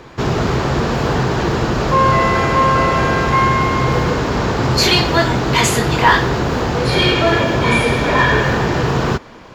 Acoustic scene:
subway